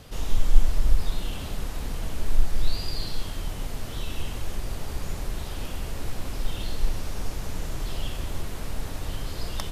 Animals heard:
Eastern Wood pewee, Northern Parula, Red-eyed Vireo